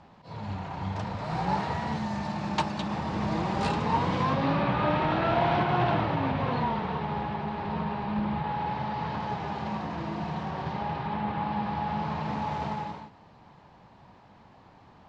Sound of tractor on landfill using lifter. Recorded on Zoom H4n using RØDE NTG2 Microphone. No post processing.